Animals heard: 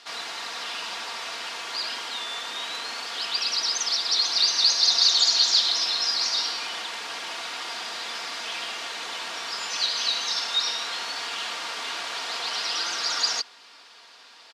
Chestnut-sided Warbler, Chipping Sparrow, Eastern Wood pewee, Indigo Bunting